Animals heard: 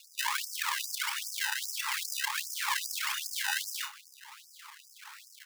Hermit Thrush